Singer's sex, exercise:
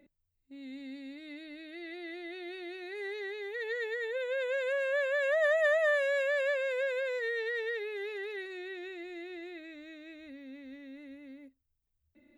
female, scales